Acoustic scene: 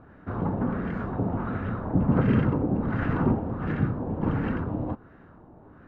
bus